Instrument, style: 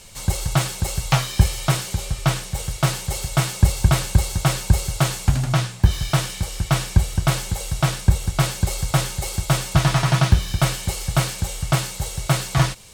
drum kit, jazz